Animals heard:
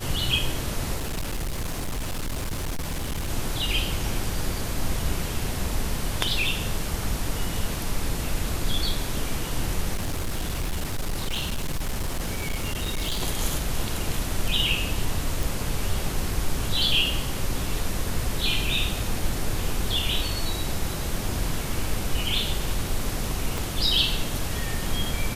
Hermit Thrush, Red-eyed Vireo